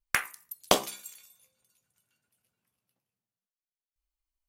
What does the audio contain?
Lightbulb Break 2
A lightbulb being dropped and broken.